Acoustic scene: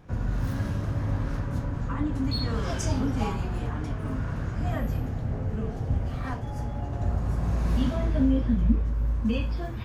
bus